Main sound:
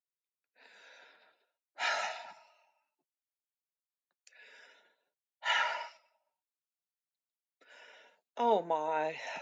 sigh